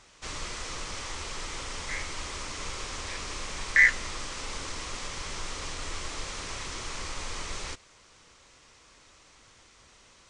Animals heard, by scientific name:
Boana bischoffi